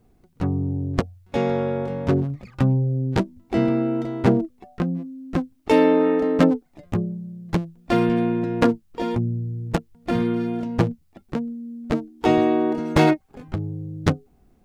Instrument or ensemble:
acoustic guitar